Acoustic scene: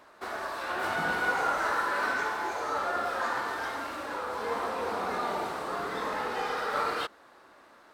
crowded indoor